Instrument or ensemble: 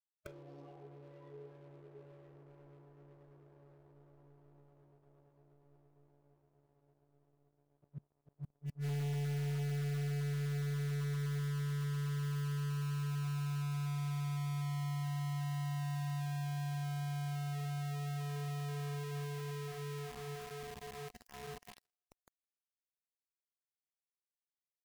gong